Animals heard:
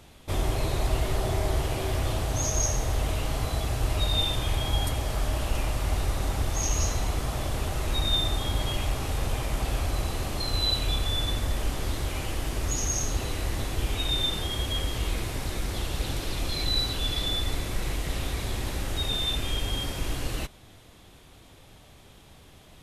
Black-capped Chickadee